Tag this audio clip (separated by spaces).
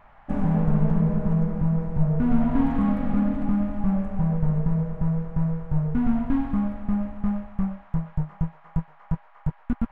rework resample rat electronic loop pizza multisample melodic wet sample fminor melody 351998 synth steamwhistlelofi lg minor remix